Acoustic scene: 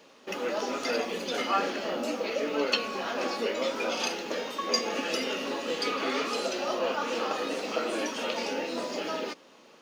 restaurant